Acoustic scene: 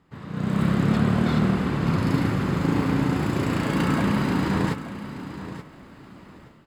street